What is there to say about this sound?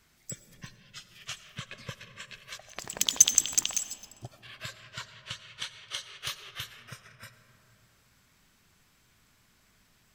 Old hound dog panting - then shakes off
This is an old hound dog wiggling on his back on the ground panting heavily. He does that dog shake thing mid way.
breathing, dog, panting, hound